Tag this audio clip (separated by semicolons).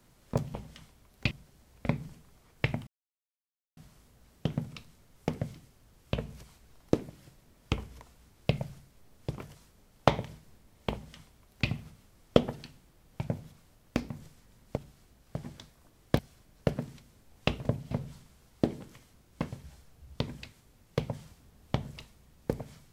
steps; footstep; footsteps